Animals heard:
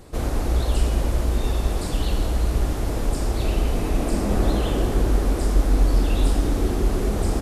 Red-eyed Vireo